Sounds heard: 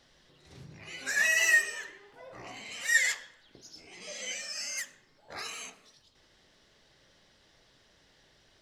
livestock and farm animals and working animals, animal